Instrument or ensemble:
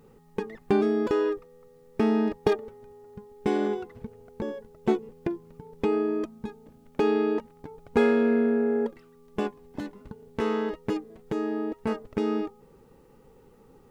acoustic guitar